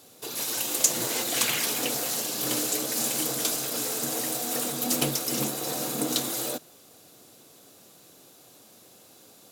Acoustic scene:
kitchen